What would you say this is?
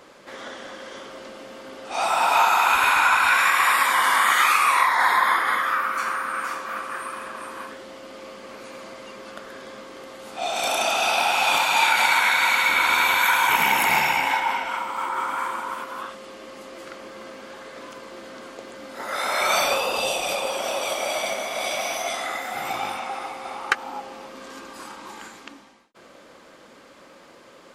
Ghost Breathing
It was made by me breathing into the microphone to make it sound that way. (Includes some background noise.) Taken with a Sony IC digital voice recoder.
Halloween, breath, breathing, creepy, ghost, haunting, scary, spooky